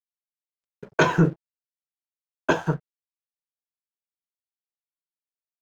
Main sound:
cough